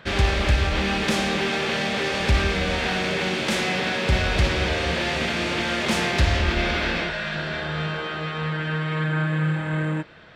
Calm background Music
Background music for a calm section in a game or movie